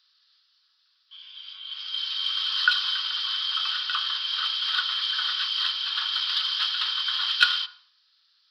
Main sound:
washing machine